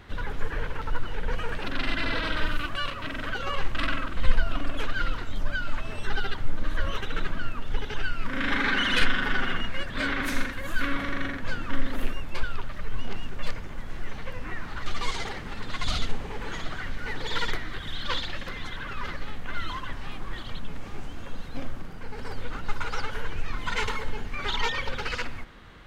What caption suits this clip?
Penguin Colony at Danco Island at Antarctica Peninsula
Recording of a penguin Colony at Danco Island in Antarctica Peninsula, using a Shotgun Microphone (Schoeps)
Peninsula, Antarctica, field-recording, Penguin, Colony